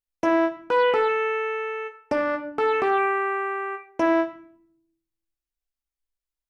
Audio Remix 4
A piece of music I did for one of my remixes but I didn't get to use it. Well, anyway.
Created in 3ML Piano Editor.